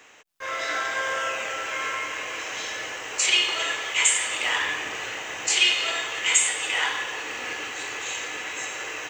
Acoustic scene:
subway